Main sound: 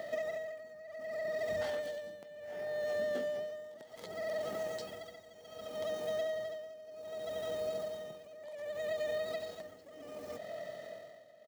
mosquito